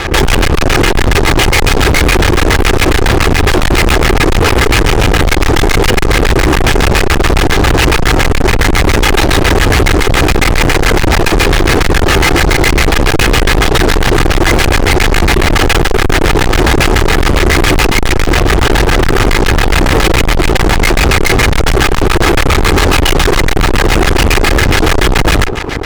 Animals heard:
Black-throated Green Warbler, Blue-headed Vireo, Eastern Wood pewee, Red-eyed Vireo, Tufted Titmouse